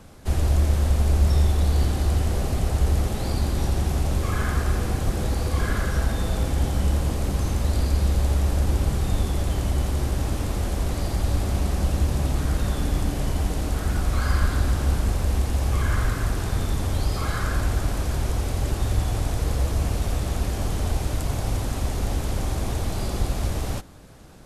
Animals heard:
Black-capped Chickadee, Eastern Phoebe, Red-bellied Woodpecker